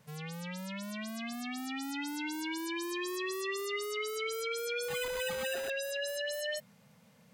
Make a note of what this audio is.
VALENTIN Alexis 2015 2016 UFO-engine
This final sound was generated from a whistle, created with frenquencies going from 300 Hz to 600 Hz, with an icreasing amplitude. A wah-wah effect was added to created a modular sound that seems like an engine from an unknown spaceship.